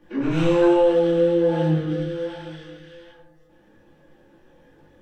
Created entirely in cool edit in response to friendly dragon post using my voice a cat and some processing.
cat, dragon, voice, animal, processed